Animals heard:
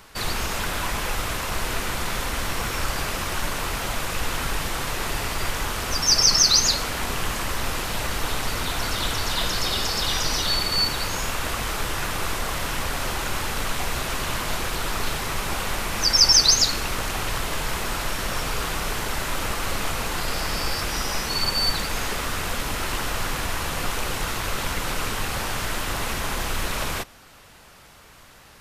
Black-throated Green Warbler, Ovenbird, Yellow Warbler